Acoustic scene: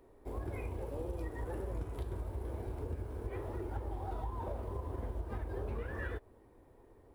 residential area